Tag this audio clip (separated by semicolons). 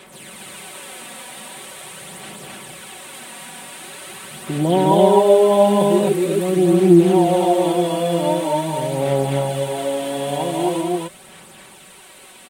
footstep; forest; adhan